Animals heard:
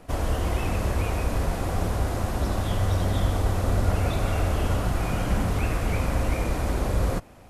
unidentified bird